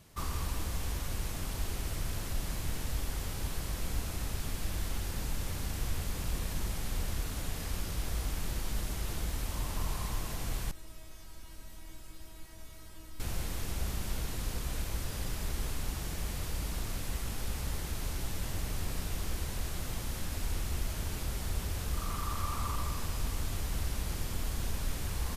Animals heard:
Black-throated Green Warbler, Hairy Woodpecker